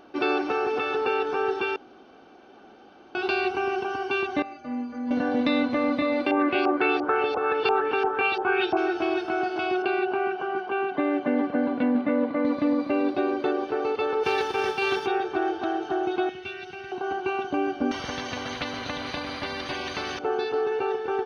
Guitar Space
Simple song using delay and reverberation. Atmosferic and space.
Space, Reverb, psychedelic, Noise, guitar, Echo